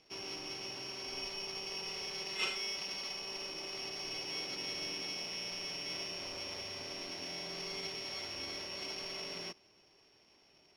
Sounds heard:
drill, power tool, tools